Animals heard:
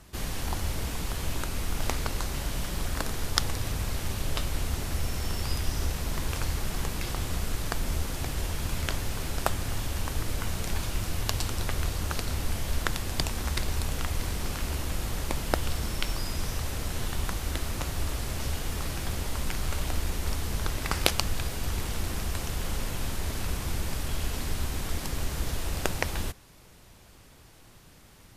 Black-throated Green Warbler